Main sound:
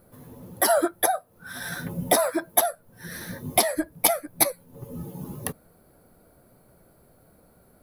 cough